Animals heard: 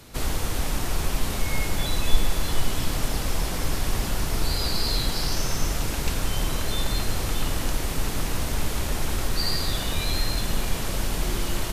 Black-throated Blue Warbler, Eastern Wood pewee, Hermit Thrush